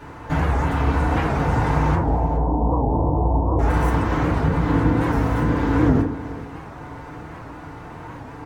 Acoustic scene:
street